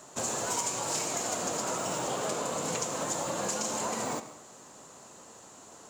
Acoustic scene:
cafe